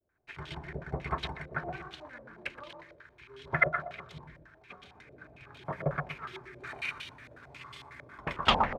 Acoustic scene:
kitchen